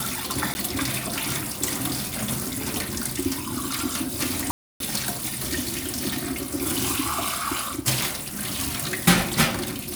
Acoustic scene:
kitchen